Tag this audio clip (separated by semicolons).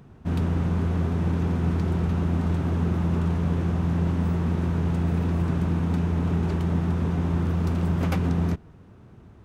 Int; Porter; Prop; plane